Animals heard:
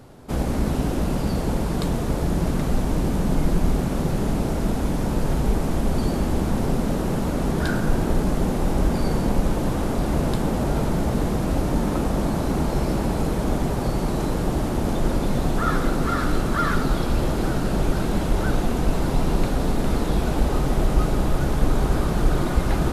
American Crow, Killdeer